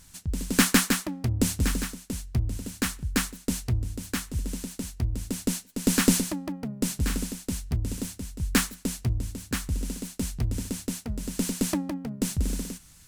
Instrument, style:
drum kit, latin